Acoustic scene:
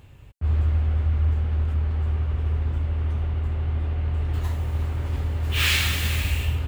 bus